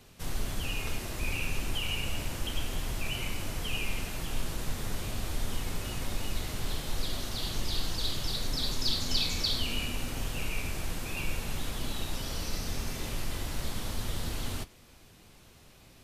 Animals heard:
American Robin, Black-throated Blue Warbler, Ovenbird, Veery